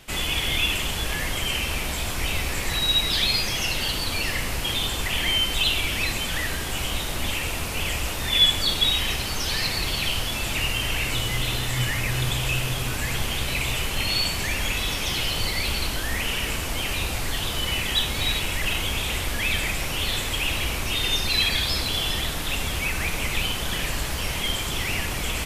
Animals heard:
American Robin, Hermit Thrush, Hermit Warbler